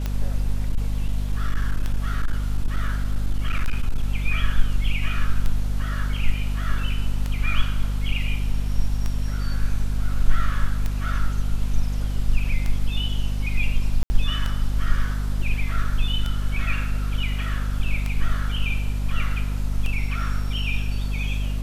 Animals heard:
American Crow, American Robin, Black-throated Green Warbler, Chimney Swift